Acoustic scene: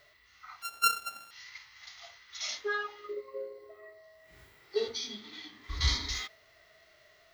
elevator